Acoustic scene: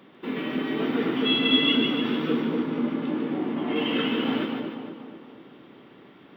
park